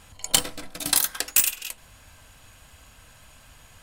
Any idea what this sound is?
A quarter is inserted into the coin slot then lands in the coin return.